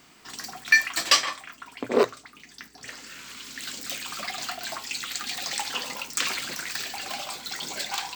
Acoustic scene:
kitchen